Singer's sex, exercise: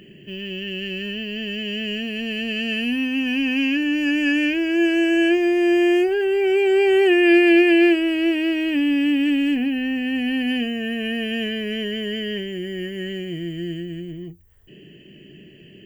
male, scales